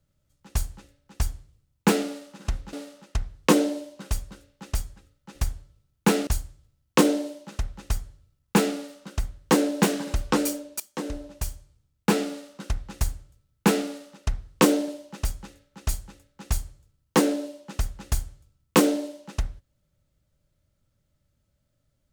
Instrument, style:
drum kit, hiphop